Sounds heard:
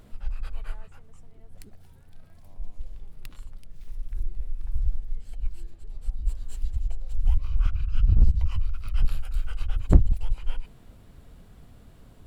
dog, domestic animals and pets, animal